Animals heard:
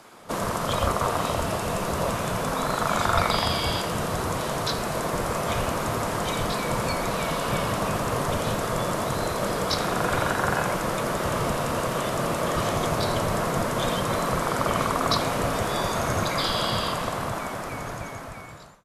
Common Grackle, Red-winged Blackbird, Tufted Titmouse, unidentified bird